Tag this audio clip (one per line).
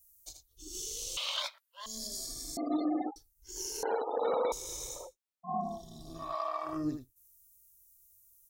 growl
snarl